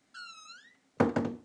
A door closing
close, closing, door, shut